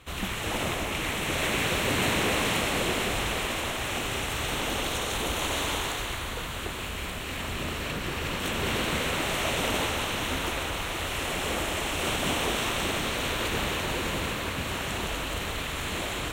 Waves, shore, surf
Binaural recording of the surf at Vlissingen, nightfall. Recorded with Roland Roland CS-10EM going into a Sony ICD SX-2000.
wave, surf, ocean, coast, shore, beach, sand, water, coastal, sea, seaside, waves